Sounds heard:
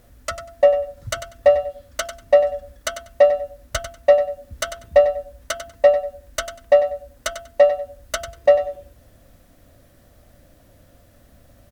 motor vehicle (road), vehicle